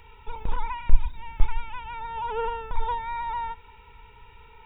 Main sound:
mosquito